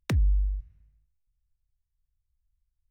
Produced with Jeskola Buzz. Generated with kick synth and mixed with some metallic noise.